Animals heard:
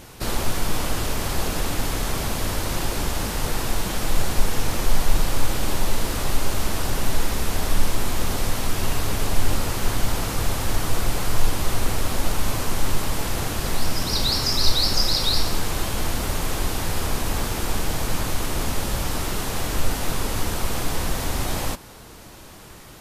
Common Yellowthroat